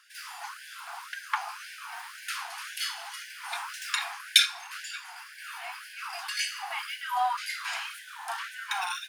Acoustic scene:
restaurant